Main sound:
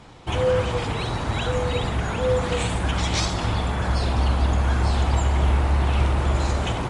bird chirp